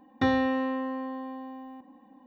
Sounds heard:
piano, keyboard (musical), musical instrument, music